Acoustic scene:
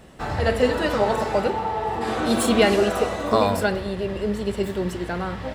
cafe